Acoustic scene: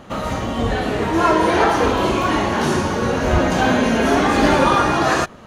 crowded indoor